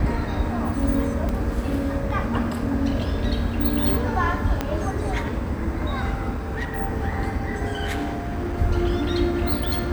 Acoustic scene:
park